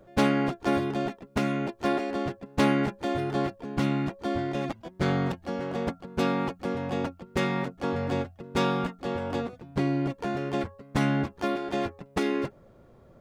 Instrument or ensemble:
acoustic guitar